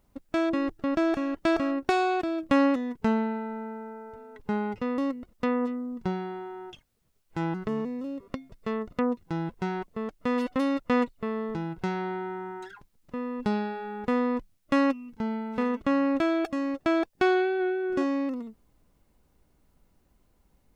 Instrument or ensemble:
acoustic guitar